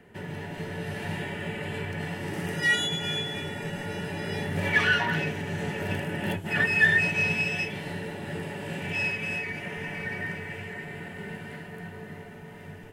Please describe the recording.
cello played with the bow on the bridge and with muted strings (by the left hand) / variations in bow pressure and partials of the strings (sul ponticello) / crackling rosin / recorded at very close distance with Zoom H4N build in microphones
bow, bridge, cello, noise, alternative